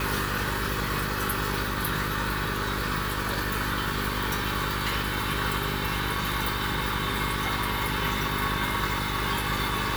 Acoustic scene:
restroom